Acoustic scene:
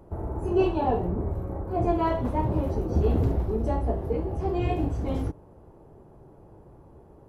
bus